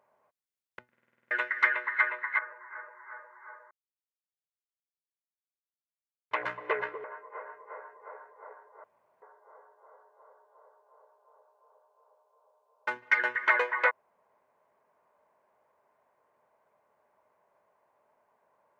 ae synthFxEcho 123bpm
echo, fx